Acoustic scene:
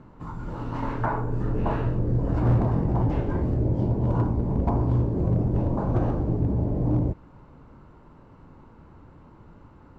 elevator